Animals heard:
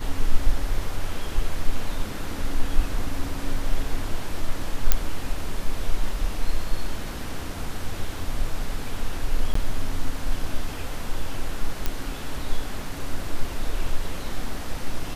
Black-throated Green Warbler, Red-eyed Vireo